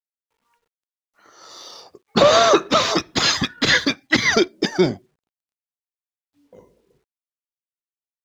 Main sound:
cough